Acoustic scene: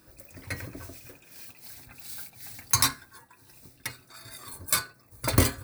kitchen